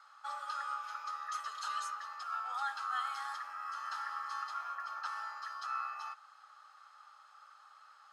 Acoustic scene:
car